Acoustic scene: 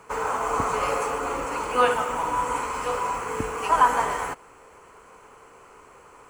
subway station